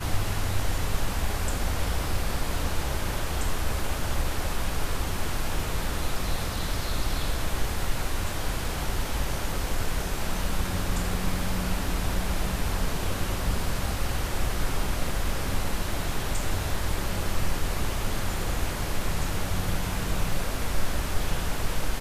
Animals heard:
Ovenbird